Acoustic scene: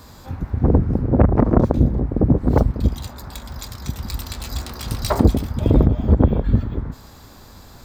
residential area